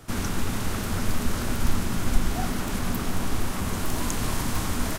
Rain Ambiance
An ambiance track of rain and some thunder taken while at school one night